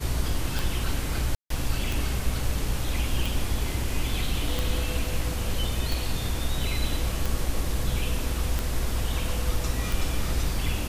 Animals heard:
Eastern Wood pewee, Red-breasted Nuthatch, Red-eyed Vireo, Unknown Mammal